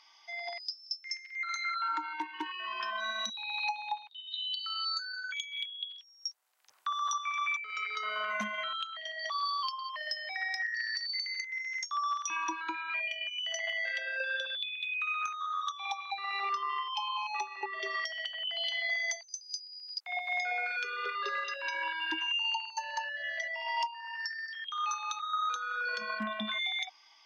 sci fi RING
Old-school computer working on oldschool spaceship. The sound can be also used as cell phone ring. The sound is made on Nord Lead Modular.